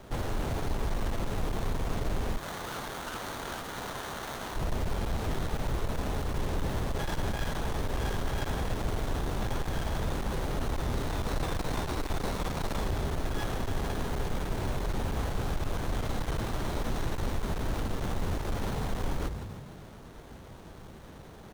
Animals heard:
American Crow, Blue Jay, Chestnut-sided Warbler, Mourning Warbler, Ovenbird